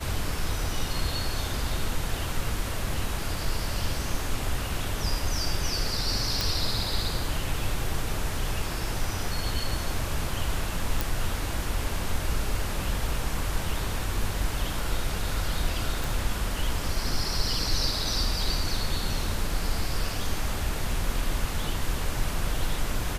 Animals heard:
Black-throated Blue Warbler, Black-throated Green Warbler, Louisiana Waterthrush, Ovenbird, Pine Warbler, Red-eyed Vireo